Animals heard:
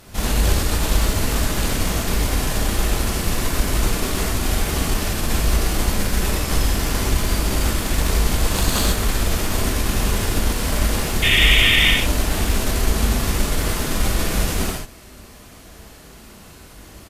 Black-throated Green Warbler